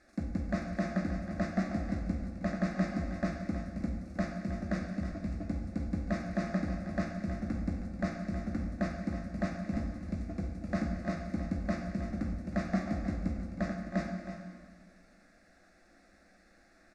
Chopped up breakbeat 172BPM
breakbeat, samples, edit